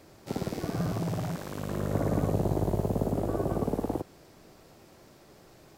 a remix of Koen's shortwave radio pack looped in reason- no fx